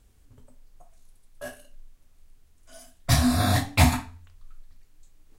Recorded in a small bathroom with little background noise with the M-Audio Microtrack recorder.